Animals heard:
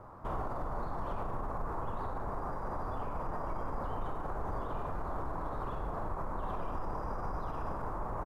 Dark-eyed Junco, Ovenbird, Red-eyed Vireo, Wood Thrush